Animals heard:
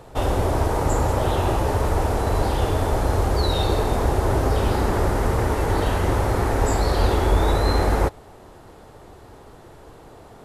Eastern Wood-Pewee, Red-eyed Vireo, Red-winged Blackbird